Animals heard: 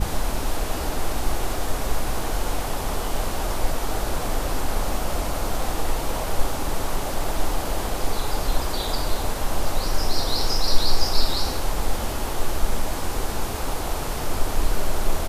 Common Yellowthroat, Ovenbird